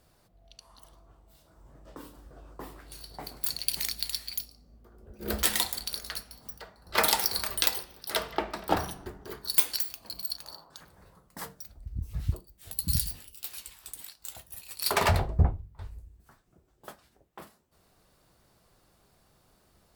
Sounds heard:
door open close, footsteps, keychain